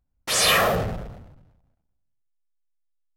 This is a sound effect I created using Bfxr.
future, game, motion, sci-fi, videogame